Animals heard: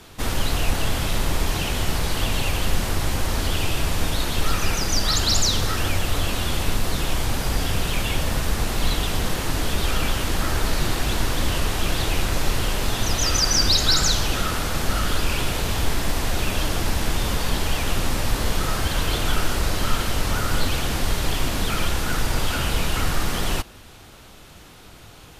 American Crow, Chestnut-sided Warbler, Red-eyed Vireo